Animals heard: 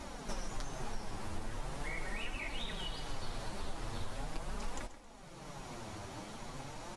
Brown Creeper, Ovenbird, Swainson's Thrush